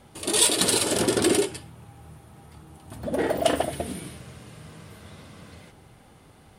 open the window
The window made of alumni and it's a little heavy because of double-glazed.
Recording by MIUI HM 1W.
room, windows